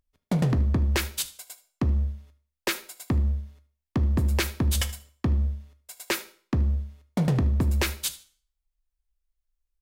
Drum kit
The drum loop runs at 140 BPM and the buzz on the bass/kick drum isn't audible when layered with a track